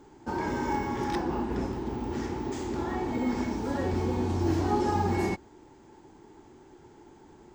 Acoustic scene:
cafe